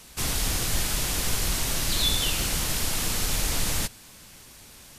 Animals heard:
Blue-headed Vireo